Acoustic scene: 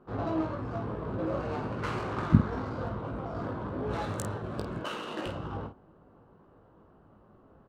park